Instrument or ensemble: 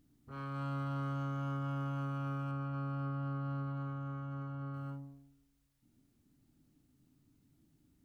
contrabass